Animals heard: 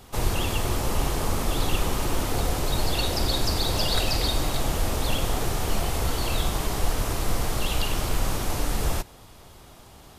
Ovenbird, Red-eyed Vireo